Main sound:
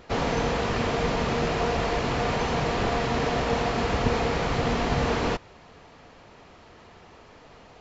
fan